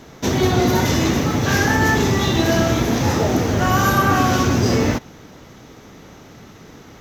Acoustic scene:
crowded indoor